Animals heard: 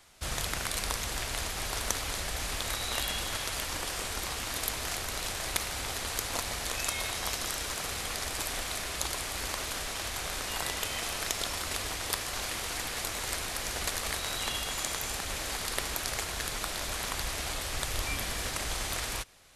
Wood Thrush